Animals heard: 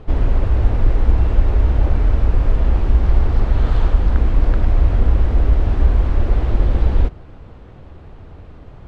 Hermit Thrush, Ovenbird